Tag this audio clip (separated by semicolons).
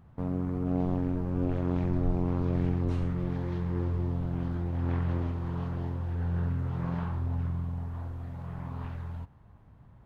airplanes; car; pick-up; planes; traffic